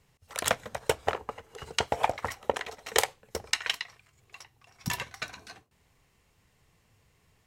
Rummaging Through Wooden Toys v3 - tight micing
An attempt to fill a request for the sound of rummaging through a wooden chest (trunk) filled with wooden toys...tight mic placement for variation.
Gear: Zoom H6, XYH-6 X/Y capsule (120 degree stereo image), Rycote Windjammer, mounted on a tripod, various wooden toys/items.
ADPP, antique, chest, close, foley, latch, latches, lock, locks, mic, objects, tight, trunk, wood, wooden